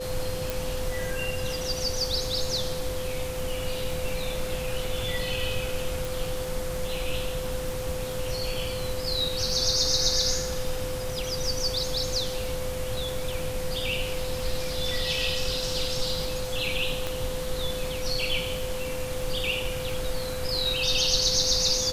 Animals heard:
American Robin, Black-throated Blue Warbler, Blue-headed Vireo, Chestnut-sided Warbler, Ovenbird, Red-eyed Vireo, Wood Thrush